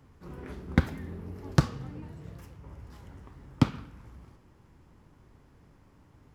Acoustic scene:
residential area